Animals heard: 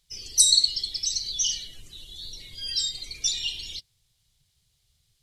Hawaii Amakihi, Iiwi, Warbling White-eye